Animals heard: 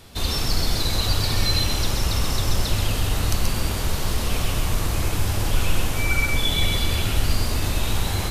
Eastern Wood pewee, Hermit Thrush, Ovenbird, Red-eyed Vireo, Winter Wren